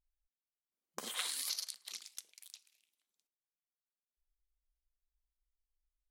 Squish Foley 01
Foley sounds made with mouth.
CAD E100S > Marantz PMD661